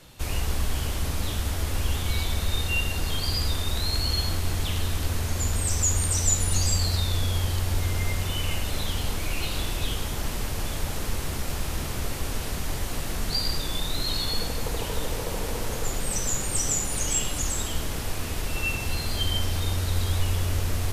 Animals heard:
Blackburnian Warbler, Blue-headed Vireo, Eastern Wood pewee, Hermit Thrush, Pileated Woodpecker, Scarlet Tanager